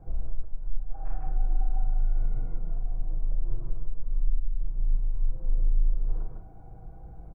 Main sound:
mosquito